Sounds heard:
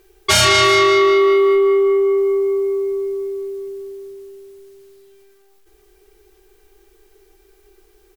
glass